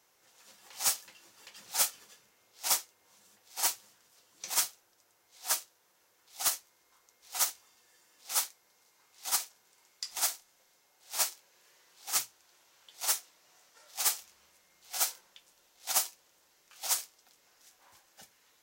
rice in a plastic container
beat, container, plastic, rice